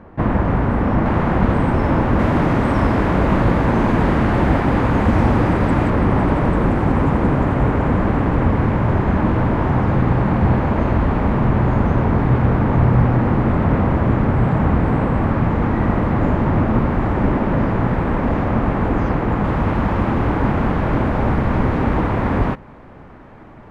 Afternoon traffic overhead by the Caltrain tracks